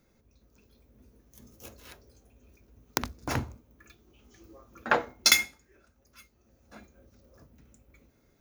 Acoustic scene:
kitchen